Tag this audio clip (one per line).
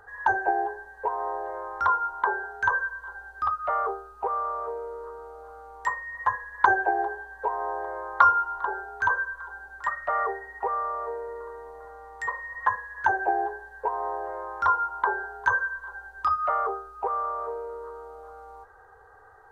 bpm
chill
pack
music
relax
out
ambient
loop
beats
beat
hiphop
75
lofi
samples
melody
lo-fi
sample
loops